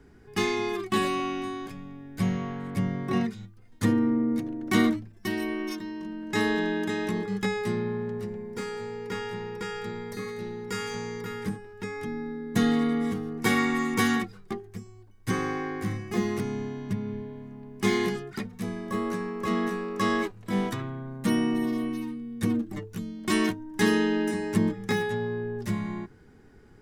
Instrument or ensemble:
acoustic guitar